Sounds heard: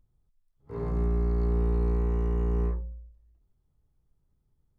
bowed string instrument, musical instrument, music